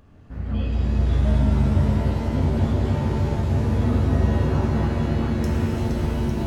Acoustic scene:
bus